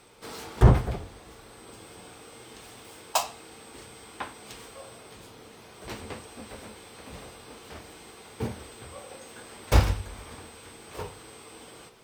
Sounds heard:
door open close, footsteps, light switch, vacuum cleaner, window open close